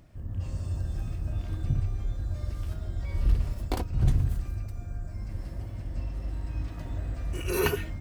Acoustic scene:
car